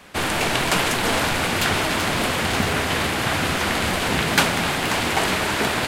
Rain brings hail
Light rain brings light hail in the city, Tbilisi, Georgia
Tascam DR-40x
ambient, field-recording, weather, ambience, hail, city, soundscape, ambiance, rain, sound